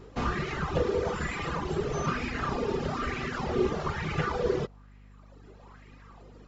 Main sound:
slide rail